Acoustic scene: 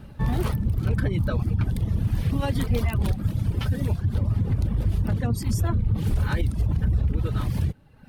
car